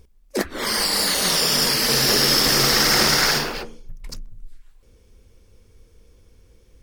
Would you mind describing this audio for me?
Balloon Inflate 3
Recorded as part of a collection of sounds created by manipulating a balloon.
Balloon, Blow, Breath, Machine, Plane, Soar